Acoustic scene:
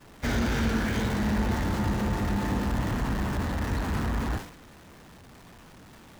residential area